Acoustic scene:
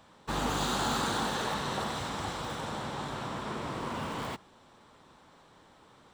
street